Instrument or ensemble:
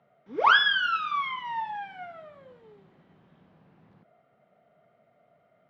siren